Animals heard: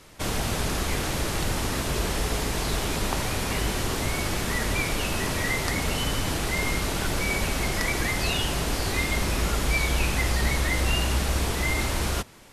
Yellow-backed Oriole